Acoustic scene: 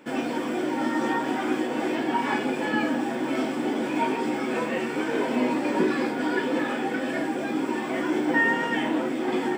park